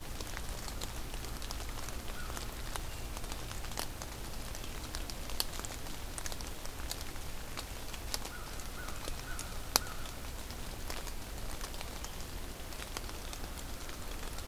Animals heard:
American Crow